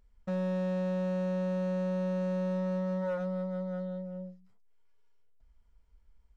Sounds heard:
wind instrument and woodwind instrument, musical instrument, music